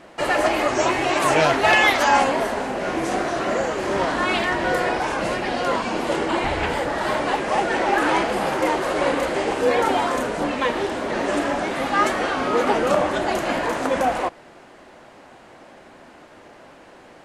raw recital applause loudest
Raw unedited sounds of the crowd in a auditorium during a Christmas recital recorded with DS-40. You can edit them and clean them up as needed.
applause, audience, auditorium, crowd